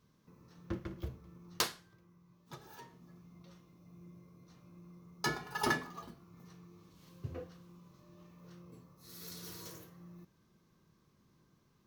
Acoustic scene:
kitchen